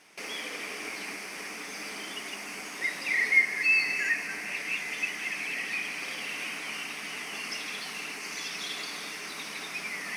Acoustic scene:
park